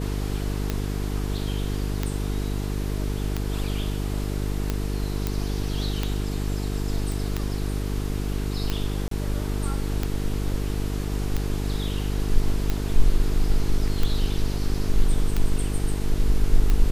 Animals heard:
Black-throated Blue Warbler, Eastern Wood pewee, Ovenbird, Red-eyed Vireo